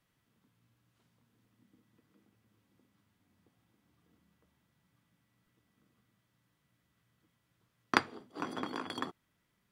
Beer Bottle, Spin, Hardwood Floor
Spinning a beer bottle on a hardwood floor